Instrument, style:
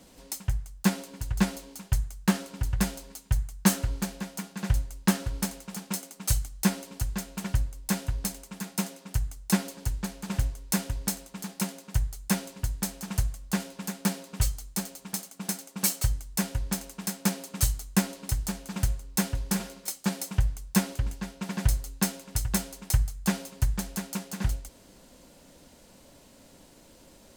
drum kit, dance